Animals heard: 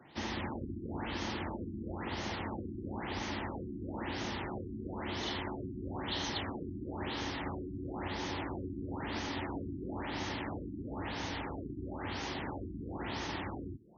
Ovenbird